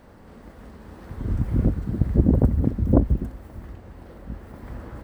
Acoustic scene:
residential area